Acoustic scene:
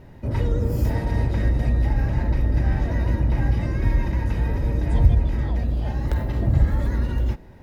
car